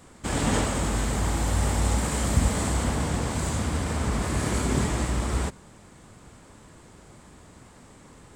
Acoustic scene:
street